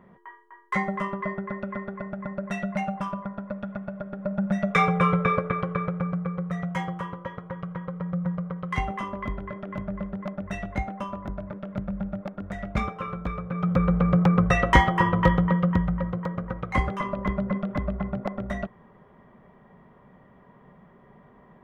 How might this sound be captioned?
bird on a fence song - 120bpm
A little bird started singing on a fence next to my window and I started imitating him with my Stones of Skiddaw midi player, added in an accompaniment.